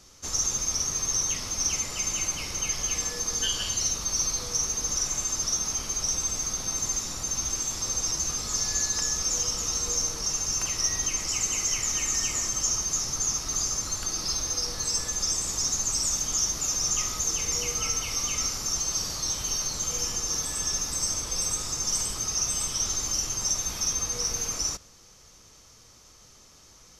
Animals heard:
Black-faced Antthrush, Cinereous Tinamou, Gray-fronted Dove, Undulated Tinamou, White-winged Becard